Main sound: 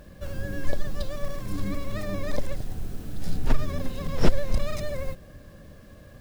mosquito